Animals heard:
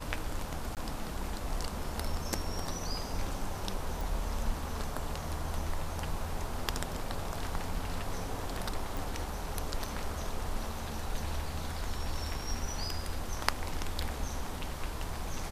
Black-throated Green Warbler, Red Squirrel